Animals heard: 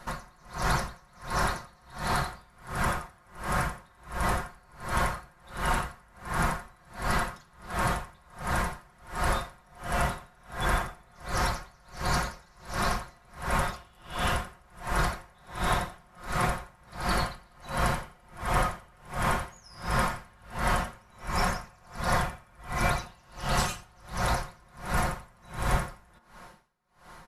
Common Grackle, Red-winged Blackbird, Song Sparrow, Swamp Sparrow, Yellow Warbler